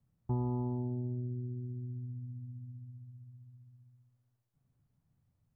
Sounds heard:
bowed string instrument, musical instrument, music